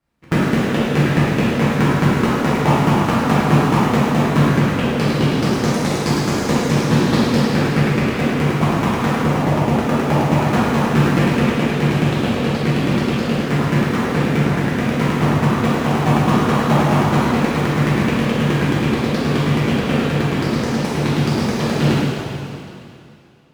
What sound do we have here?
wet slaps
Funny loop made with a korg triton.
squishy, synth